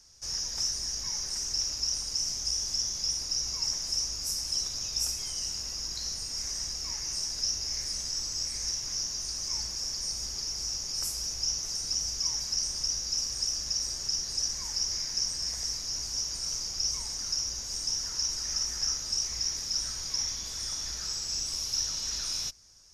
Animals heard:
Barred Forest-Falcon, Buff-throated Woodcreeper, Gray Antbird, Thrush-like Wren